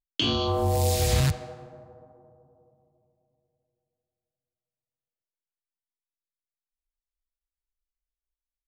Lazer Pluck 4
Lazer sound synthesized using a short transient sample and filtered delay feedback, distortion, and a touch of reverb.
alien, beam, buzz, Laser, Lazer, monster, sci-fi, spaceship, synth, synthesizer, zap